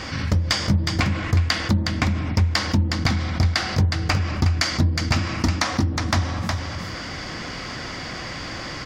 Este es el sonido de un tambor tocado en la parranda, género musical venezolano. Este instrumento está fabricado de madera y cuero. Lo grabamos como parte de una entrevista realizada a Rafael Rondón, director del grupo "El Valle". Se realizó una grabación simple con un celular Sony y luego se editó con Audacity, se ecualizó y normalizó.
"This is the sound of a drum played on the parranda, a Venezuelan musical genre. This instrument is made of wood and leather. We recorded it as part of an interview with Rafael Rondón, director of the group "El Valle". A simple recording was made with a Sony cell phone and then it was edited with Audacity, it was equalized and normalized."
cuero, Parranda, pujao, Tambor